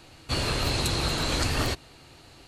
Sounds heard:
chirp and tweet, bird vocalization and bird call and bird song, bird, wild animals, animal